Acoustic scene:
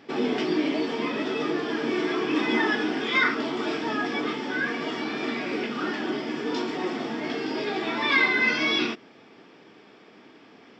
park